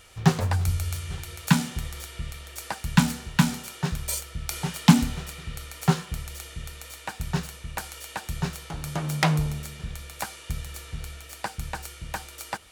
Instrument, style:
drum kit, latin